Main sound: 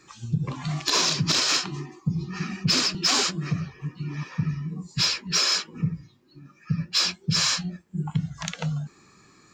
sniff